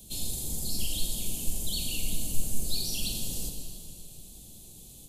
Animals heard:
Ovenbird, Red Squirrel, Red-eyed Vireo